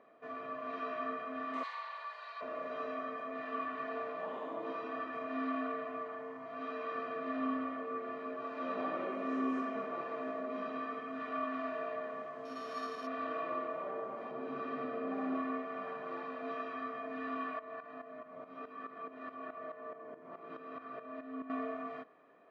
Pealing church bells, recorded from the inside of the building, with some voices in background. Primo EM172 capsules into FEL Microphone Amplifier BMA2, PCM-M10 recorder. Registered inside the 16th century Church of Nuestra Señora de la Asuncion (right below the impressive altarpiece by Luis de Morales, wow!